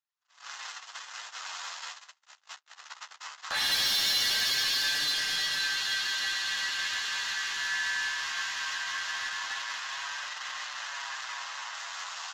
K Custom cymbal crash kevinsticks
K Custom Zildjian crash, a few hits with stick and mallet
crash, hit, percussion